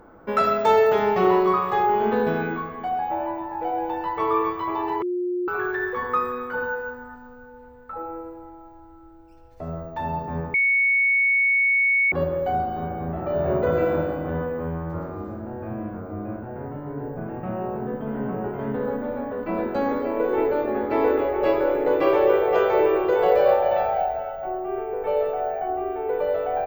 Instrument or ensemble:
solo piano